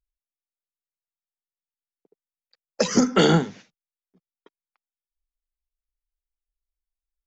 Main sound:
cough